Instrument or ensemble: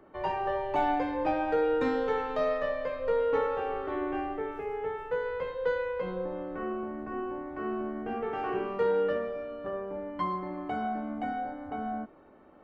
solo piano